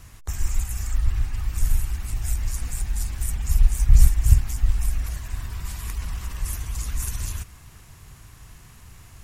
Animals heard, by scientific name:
Chorthippus brunneus